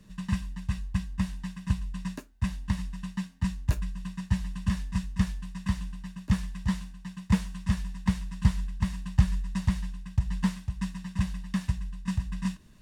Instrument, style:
drum kit, jazz